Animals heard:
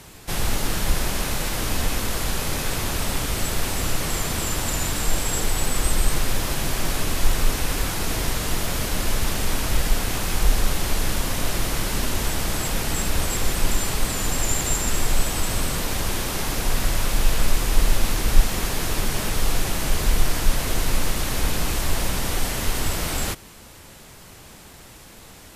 Golden-crowned Kinglet, Red-breasted Nuthatch